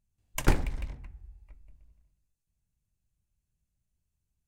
closing door
a big wooden door slamming shut, barn door